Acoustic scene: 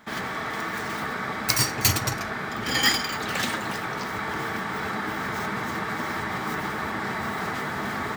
kitchen